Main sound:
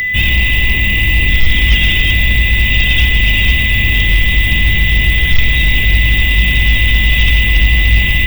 mosquito